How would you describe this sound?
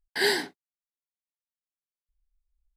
24. exclamacion de sorpresa
exited, happy, suprise